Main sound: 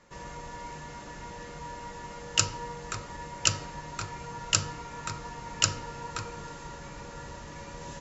valve